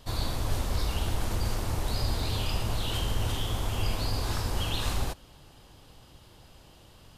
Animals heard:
Eastern Phoebe, Hairy Woodpecker, Red-eyed Vireo, Scarlet Tanager